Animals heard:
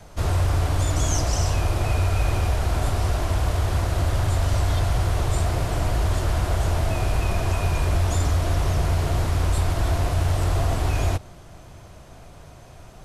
Black-capped Chickadee, Tufted Titmouse